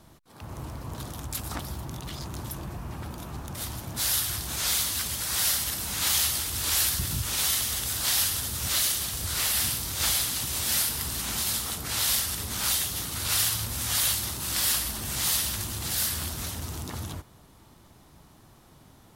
walking through leaves